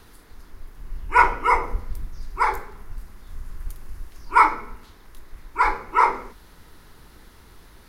[9]castelo branco#rua de ega
Two dogs barking and a woman trying to shut up them. Recorded using Zoom H4N.
voices, dogs, Castelo-Branco, field-recording